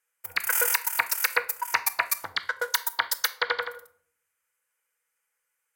20140306 attackloop 120BPM 4 4 23rd century loop3b
This is a variation of 20140306_attackloop_120BPM_4/4_23rd_century_loop1 and is a loop created with the Waldorf Attack VST Drum Synth. The kit used was 23rd century Kit and the loop was created using Cubase 7.5. The following plugins were used to process the signal: AnarchRhythms, StepFilter, Guitar Rig 5 and iZotome Ozone 5. The different variants gradually change to more an more deep frequencies. 8 variations are labelled form a till h. Everything is at 120 bpm and measure 4/4. Enjoy!